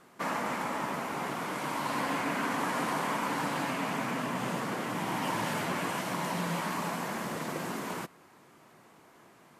highway cars fast on road